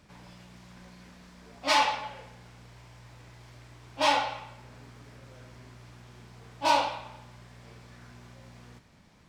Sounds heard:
bird, wild animals, animal